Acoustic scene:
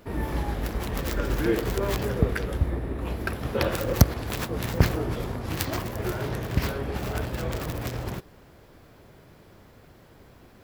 residential area